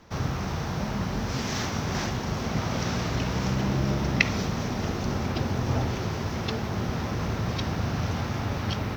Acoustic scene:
residential area